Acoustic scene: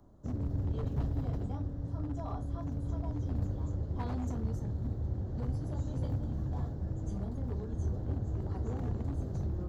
bus